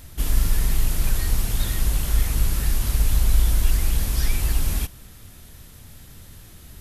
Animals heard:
Erckel's Francolin, Hawaii Amakihi, Red-billed Leiothrix